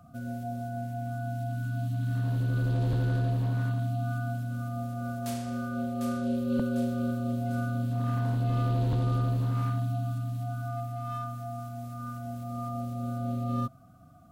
Shadow Maker-Living Room
What you hear is the sound of an old mystic Engine, or something else, i don´t know. I made it with Audacity. Use it if you want, you don´t have to ask me to. But i would be nice if you tell me, That you used it in something.
Creature, Nightmare, Ghost, Ambiance, Free, Hall, Scary, Ambience, Halloween, Ambient, Atmosphere, No, Entrance, Sound, Cellar, Drone, Light, Spooky, Evil, Horror, Engine, Creepy, Maker, Shadow, Dark